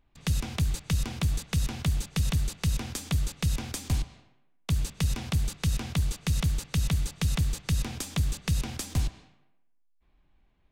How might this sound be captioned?
Drum Beat 6 - 95bpm
Groove assembled from various sources and processed using Ableton.
percussion-loop, drum-loop, drums, groovy